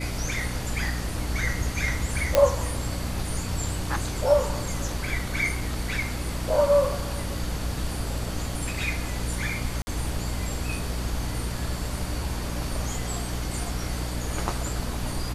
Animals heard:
unidentified bird